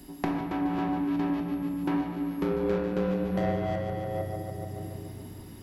bassdrum line done with a mam adx-1. played by a midisequence by a mam sq-16. pitched sound
mam, ax-1, bassdrum